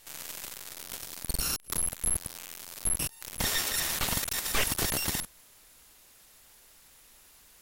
Raw import of a non-audio binary file made with Audacity in Ubuntu Studio